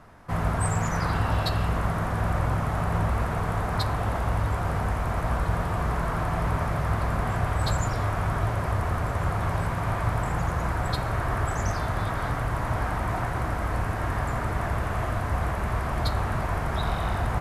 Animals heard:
Black-capped Chickadee, Red-winged Blackbird